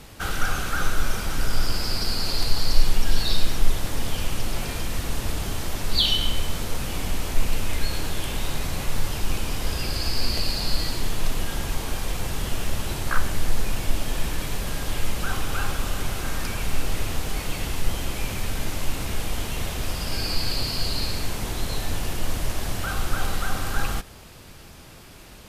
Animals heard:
American Crow, American Robin, Blue-headed Vireo, Chimney Swift, Eastern Wood pewee, Hooded Merganser, Pine Warbler